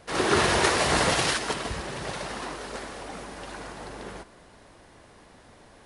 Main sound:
waves